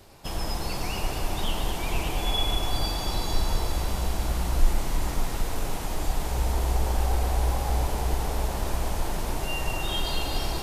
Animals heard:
Black-throated Green Warbler, Hermit Thrush, Scarlet Tanager